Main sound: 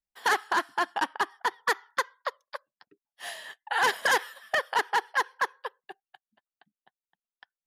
laughter